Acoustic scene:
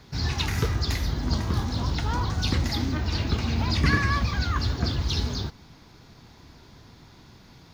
park